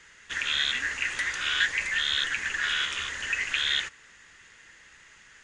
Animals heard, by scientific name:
Boana bischoffi, Leptodactylus latrans, Scinax perereca, Sphaenorhynchus surdus